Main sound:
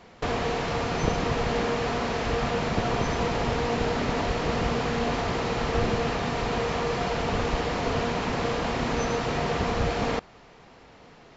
fan